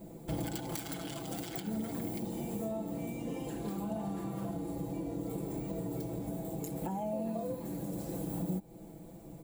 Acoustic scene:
cafe